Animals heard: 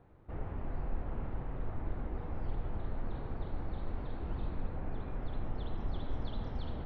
Eastern Wood pewee, Ovenbird